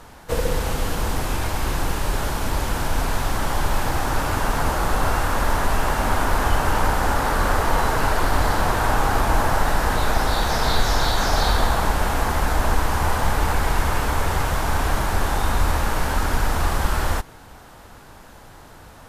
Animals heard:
Ovenbird, Pileated Woodpecker